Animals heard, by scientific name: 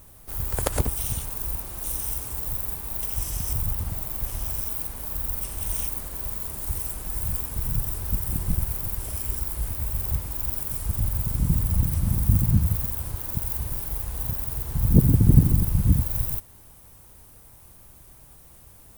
Bicolorana bicolor